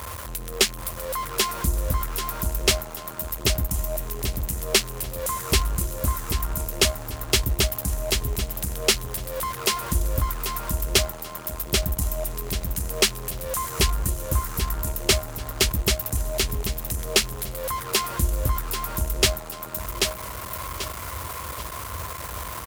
Sparkling ending
Sparkling elements from ASR-X-PRO Soundbank, loopable
kick, streophonic, ASRX, sparkling